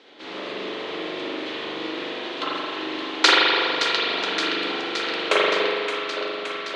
Stereo Rain + Thunder + Hail Storm (Indoor Recording)
The rest of the thunderstorm recorded from inside my apartment next to the window. Yo can hear the hail impacts on the glass.
ambiance, ambience, ambient, binaural, cars, france, hail, lightning, rain, rainstorm, rumble, soundscape, storm, street, thunder, thunder-storm, thunderstorm, town, weather, window